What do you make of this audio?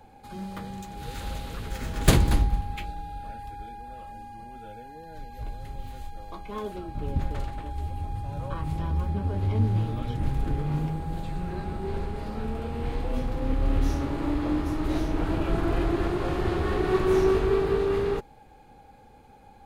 80 BI BUDAPEST Metro ride Nepliget to Centre 170120-202150
Recording of a two stations on a ride from Nepliget towards city centre in Budapest, Hungary.
Binaural recording made with Soundman and Zoom H2n